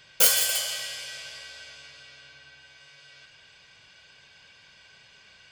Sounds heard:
hi-hat, cymbal, percussion, musical instrument, music